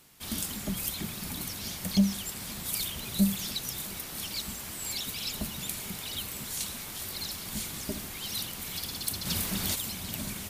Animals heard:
Mariqua Sunbird